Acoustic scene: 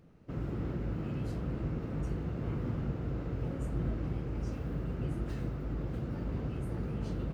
subway